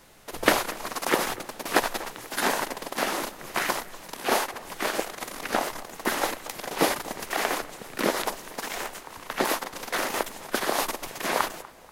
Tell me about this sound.
footsteps (snow) 02
walking in snow, can be looped
cold, footsteps-snow, loop, snow, walking-in-snow